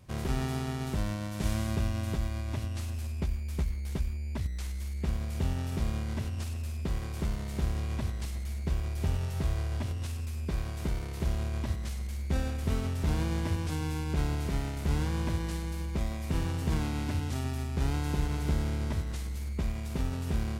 8-bit Brisk Music Loop
This is an 8-bit music loop made in Famitracker using the VRC6 chip expansion. The music loops from about 0:12 to 0:40.
battle, chiptune, video-game, music, video, retro, fast, loop, chip, brisk, 8-bit, game